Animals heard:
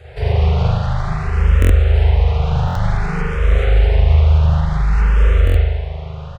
Hermit Thrush